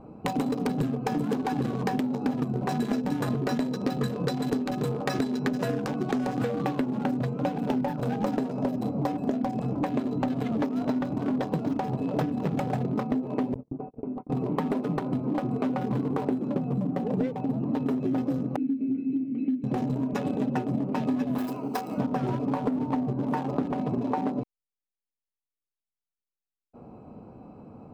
Recorded while walking through Jemaa el-Fnaa on IPhone 4S.